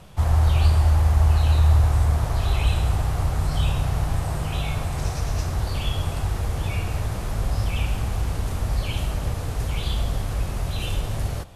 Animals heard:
Red-eyed Vireo